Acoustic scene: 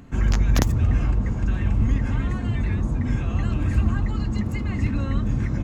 car